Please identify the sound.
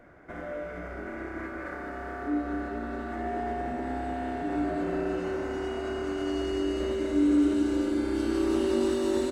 A combination of recorded back ground noise, with applied noise reduction,a very stretched bongo, an oven fan and a backward crash cymbal. Reverb and slight delay added.